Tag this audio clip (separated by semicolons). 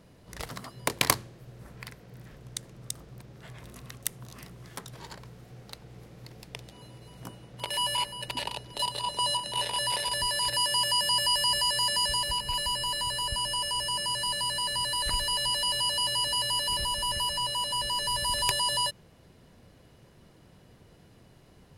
circuits; errors; machines; noises; rhythmic